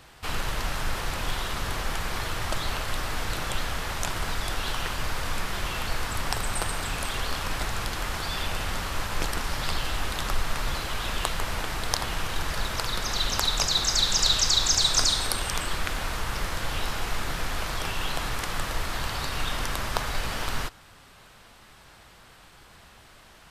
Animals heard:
Ovenbird, Red-eyed Vireo, Unknown